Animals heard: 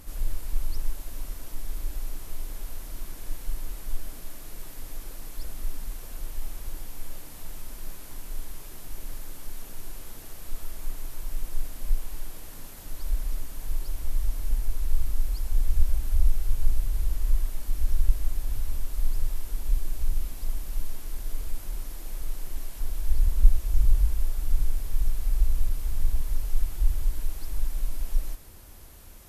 American Pipit